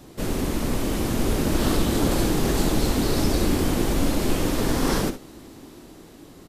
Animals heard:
Magnolia Warbler